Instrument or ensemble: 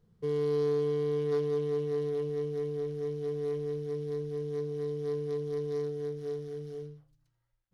tenor saxophone